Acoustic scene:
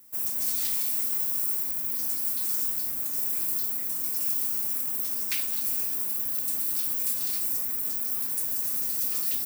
restroom